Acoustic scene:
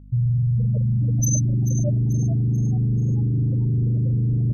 elevator